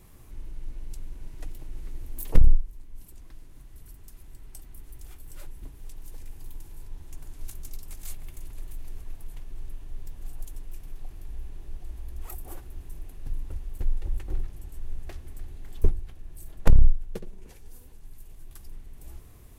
A recording of using the drive through ATM. Sorry for the distortion, perfect example of having the levels far too high.